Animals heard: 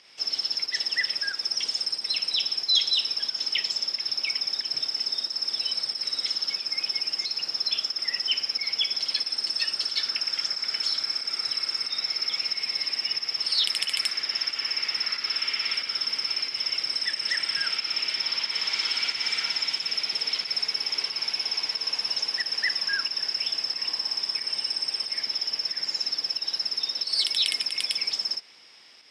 Red-chested Cuckoo, White Helmetshrike